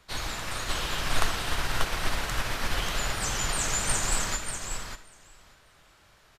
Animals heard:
Blackburnian Warbler, Red-eyed Vireo